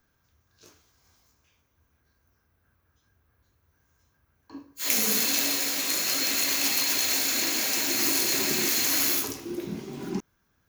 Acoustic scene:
restroom